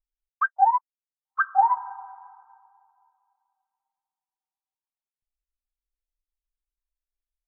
Magic Spell/Curse (Dumbledore Style)
Attempt to recreate from scratch a magic wand sound, similar to the one Dumbledore uses in Harry Potter and the Order of the Fenix, when he casts a water spell against Voldemort . Recreated with a Roland JD-Xi + Protools + Roland Quad-Capture. The first one is a dry version, this way you can add your own reverb to your liking.